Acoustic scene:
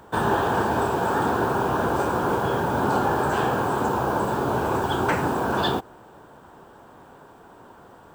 residential area